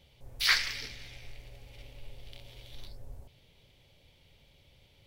sticking a burning incense stick into the bathtub